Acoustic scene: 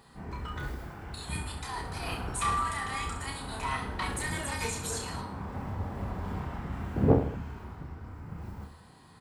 car